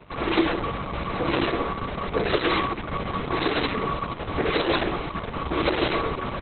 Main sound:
slide rail